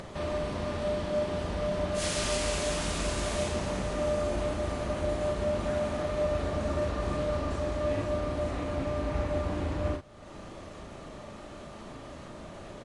Estacion de Chamartin II Trenes Pasan Anuncios
de, Pasan, Espaol, II, Estacion